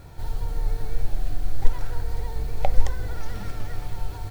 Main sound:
mosquito